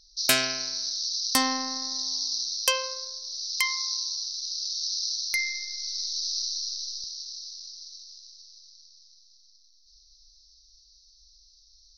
PELLERIN Antoine 2017 2018 guitar
The goal of this sound was to create an outdoor atmosphere with someone trying an instrument with sounds that was generate from audacity. To recall the wind or insects I choose risset drums with a frequency of 2000 Hz, a width of noise band of 1000 Hz and a center frequency of 5000 Hz with a loop and a fade in / fade out. For the instrument I generate pluck with MIDI pitch at 48, 60, 72, 84, and 96 which are the MIDI values for C notes.
Typologie de Schaeffer :
Note de guitare : N’
Risset Drum : X
Analyse morphologique :
Il s’agit d’un groupe de son cannelés car il y a à la fois des sons toniques et des sons complexes. Pas de vibrato présent. L’attaque du son est violente, la fin est plus douce.
guitar, outdoor, wind